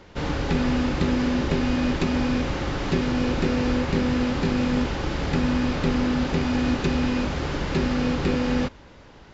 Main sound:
slide rail